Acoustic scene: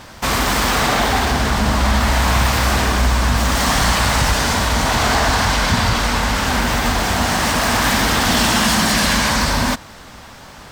street